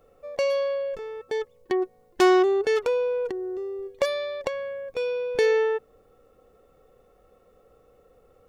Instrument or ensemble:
acoustic guitar